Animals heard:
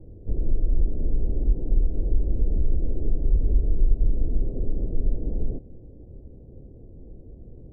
Golden-crowned Kinglet